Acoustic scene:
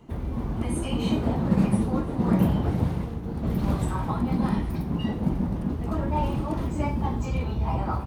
subway